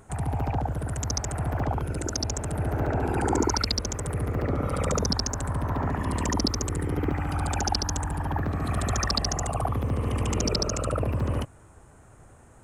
Synthesizer sequence 50
synthesizer processed samples